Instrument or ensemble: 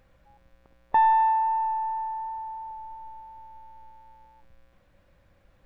electric guitar